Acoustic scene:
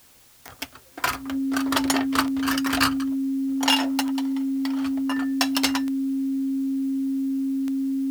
kitchen